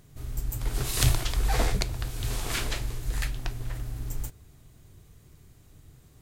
a plastic sheet being bent repeatedly